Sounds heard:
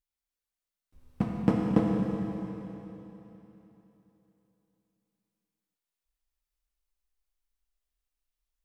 door, domestic sounds and home sounds